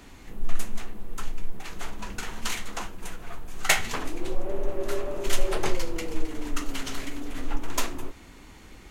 Chris' window noise
The sound of the wind howling against the window pane in my friends apartment. Plastic blinds can be heard striking a window pane on the other side of the room.
sound-effect, atmosphere